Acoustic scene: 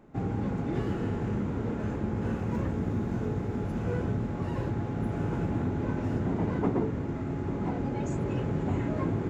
subway